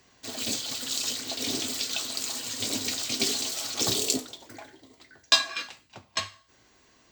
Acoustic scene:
kitchen